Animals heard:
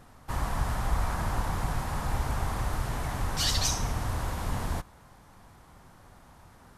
unidentified bird